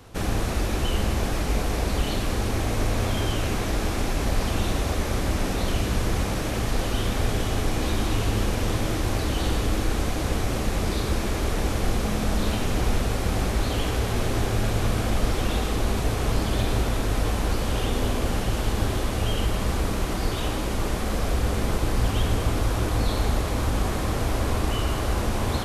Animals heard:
Red-eyed Vireo